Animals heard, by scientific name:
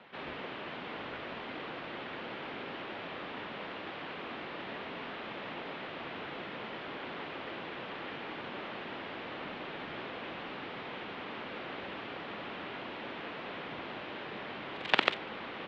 Euthystira brachyptera